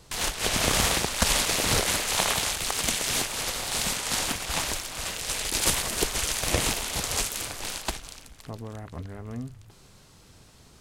rustle.bub-Wrap 3
recordings of various rustling sounds with a stereo Audio Technica 853A
bublerap, bubble, rustle, rip, scratch